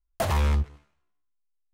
a Kick I made like a year ago. It has been used in various tracks by various people.